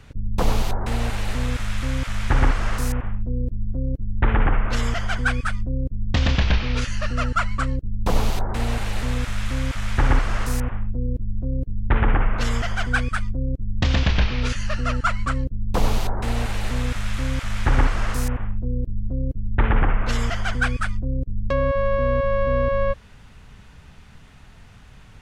STIRRING UP A NUTTER
A simple tune which is different but catchy. I was going to title it "Rumour has it this is your mentality" or "I heared you
muttering", but I did consider "News to me", but then again "Don't Panic" or "Army of Nutters" and finally "London Ghost Train". I hope you enjoy it as much as I have enjoyed making it.
- recorded and developed August 2016.
trance, electronic, electro, bounce, rave, drum, game, club, ambient, dub-step, drum-bass, glitch-hop, hypo, waawaa, blippy, game-tune, intro, effect, synth, experimental, loop, dub, beat, bass, dance, loopmusic, gaming, Bling-Thing, techno